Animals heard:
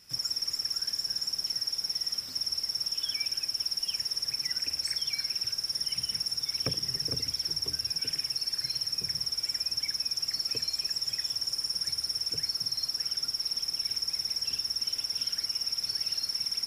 Klaas's Cuckoo, Red-backed Scrub-Robin